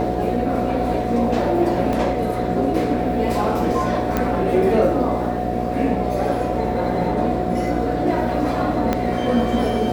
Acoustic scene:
crowded indoor